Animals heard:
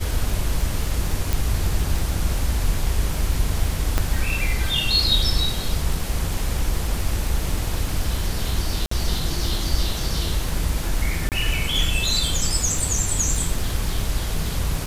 Black-and-white Warbler, Ovenbird, Swainson's Thrush